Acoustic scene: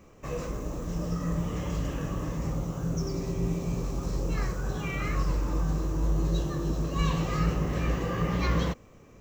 residential area